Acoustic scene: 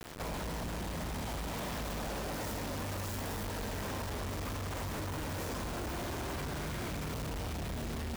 street